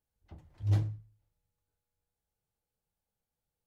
Door Open 3
Wooden Door Open Opening
wooden, door, open, opening